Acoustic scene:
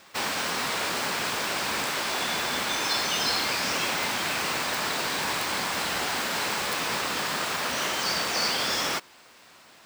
park